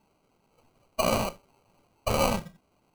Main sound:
throat clearing